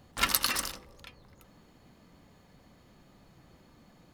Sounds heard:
bicycle, vehicle